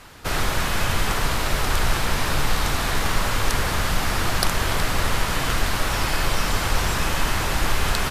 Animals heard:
Black-throated Blue Warbler